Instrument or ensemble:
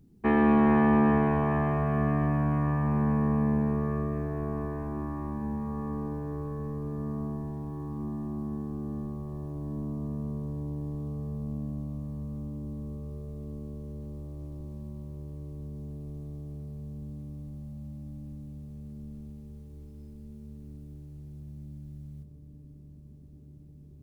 grand piano